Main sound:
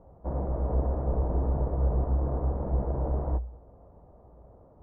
fan